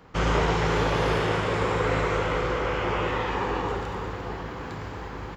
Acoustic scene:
street